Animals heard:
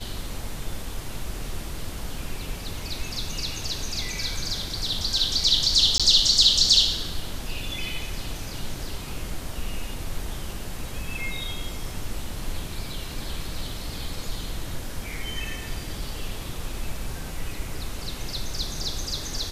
American Robin, Ovenbird, Wood Thrush